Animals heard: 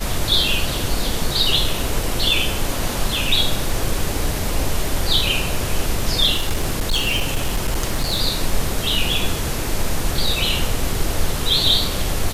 Ovenbird, Red-eyed Vireo